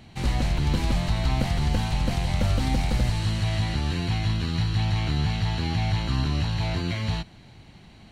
heavy metal (looping)
action, adventure, boss, fast, free, guitar, heavy, loop, looping, loops, metal, music, rock, rythem, rythum, soundtrack, space, synth, synthetic, teaser, thrash, trailer, virtual